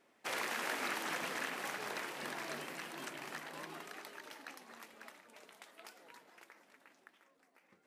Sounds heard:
applause, cheering, human group actions